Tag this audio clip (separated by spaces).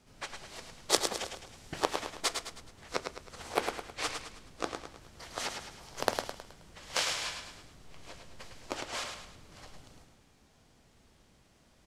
steps footsteps footstep